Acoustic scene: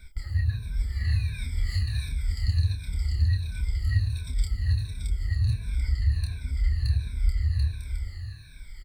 car